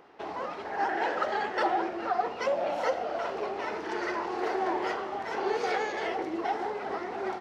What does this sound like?
sealspier39sf2009st
A stereo recording of the many sealions congregating at Pier 39 (San Francisco) in 2009. In 2010 most have left, believed to have gone north for food.
animals, california, mammals, nature, northern-california, pier, pier-39, san-francisco, sealions, sf-bay-area